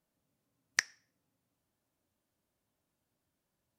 snap dry
A single snap without effects. Have fun.